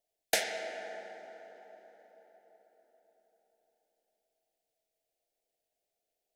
Clap Reverb FX 1
Clap reverb bomb FX 1, mainly treble quite long reverb tail.